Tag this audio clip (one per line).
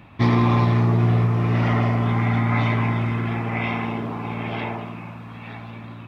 aviation
aeroplane
plane